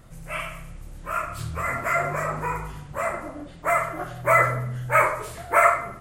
my dogs barking happy as i return home
barking, dog, happy